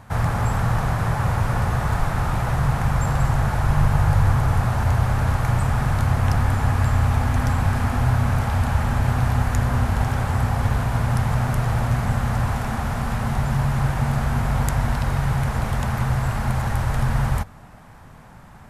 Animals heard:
unidentified bird